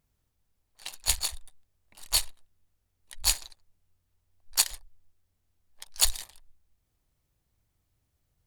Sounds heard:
rattle